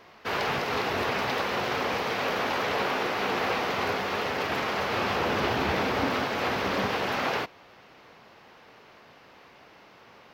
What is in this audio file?
A Rainstorm i recorded Years ago.